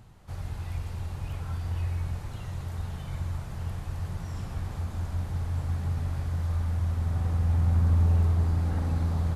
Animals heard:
American Robin